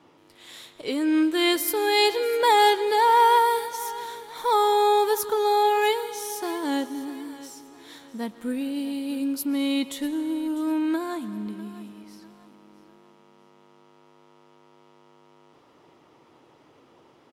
Maximus NoiseGate Tutorial
It is to be gated to remove the 50 Hz electrical hum without losing the quieter parts of the vocal. The file is a remix of a sound by randomroutine and a vocal I recorded of singer - Katy T.